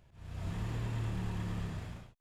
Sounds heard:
accelerating and revving and vroom, car, motor vehicle (road), vehicle, engine